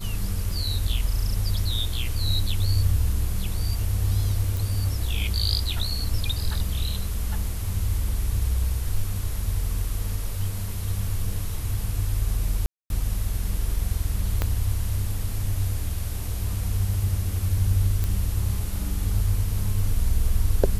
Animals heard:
Erckel's Francolin, Eurasian Skylark, Hawaii Amakihi